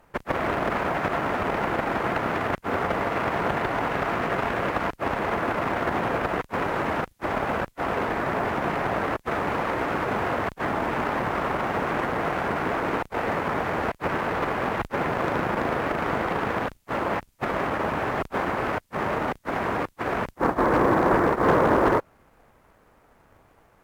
Searching radio stations
This is captured by scanning FM-band with Tecsun PL-380. Recorded to Zoom H1n from headphone output. Normalized with Audacity, no other editing.
FM, hum, scanning